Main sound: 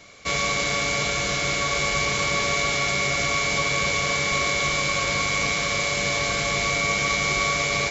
pump